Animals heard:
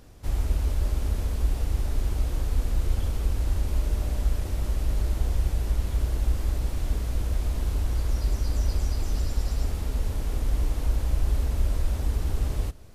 Nashville Warbler